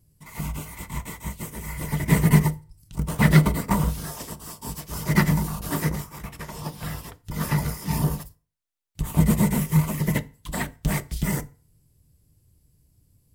Pencil on paper scribbling.
Recorded with H5 Zoom with NTG-3 mic.